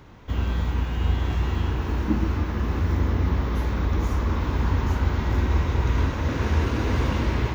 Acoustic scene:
residential area